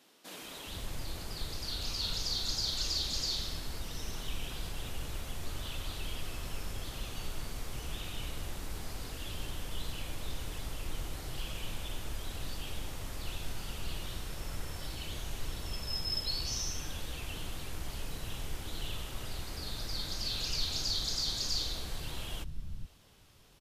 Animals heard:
Black-throated Green Warbler, Ovenbird, Red-eyed Vireo